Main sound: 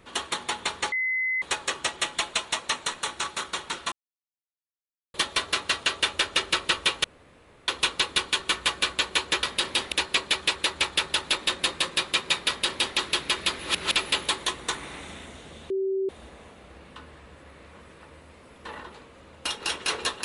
jackhammer